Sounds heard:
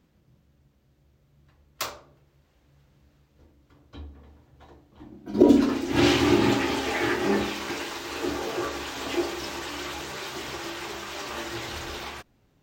light switch, toilet flushing